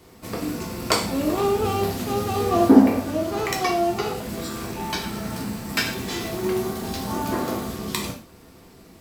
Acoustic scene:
restaurant